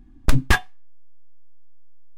Reinforcing Membrane Clicks
UI sound effect. On an ongoing basis more will be added here
And I'll batch upload here every so often.
Clicks, Reinforcing, Membrane, Third-Octave, UI, SFX